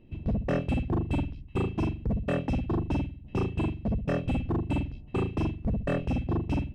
Grunting beat - baseline
Grunting baseline and electronic Black Noir percussion produced using Instruo Cš-L and dPo, passed through envelop of QMMG using Maths and Erbe-Verb. Enjoy!
atmospheric, baseline, beat, cs-l, erbe-verb, groovy, improvised, instruo, makenoise, morphagene, qmmg, quantized